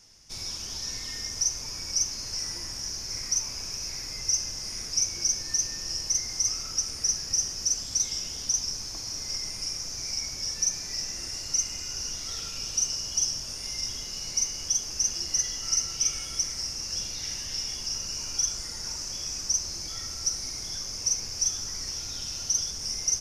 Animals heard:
Dusky-capped Greenlet, Gray Antbird, Hauxwell's Thrush, Purple-throated Fruitcrow, Thrush-like Wren, White-throated Toucan